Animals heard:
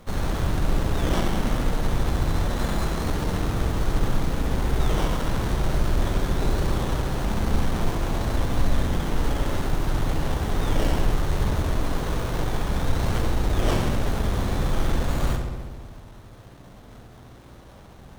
Black-capped Chickadee, Black-throated Blue Warbler, Eastern Wood pewee, Ovenbird, Red-eyed Vireo, Veery